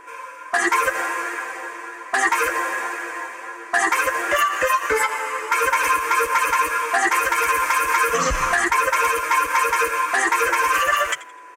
I Have my space hat on.i hope u have yours on too.Also it was recorded at 150Bpm.
space, voice